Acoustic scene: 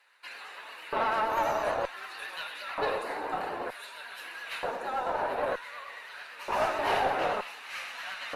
cafe